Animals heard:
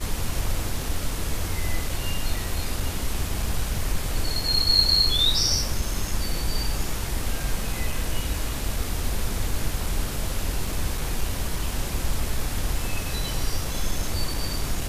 Black-throated Green Warbler, Hermit Thrush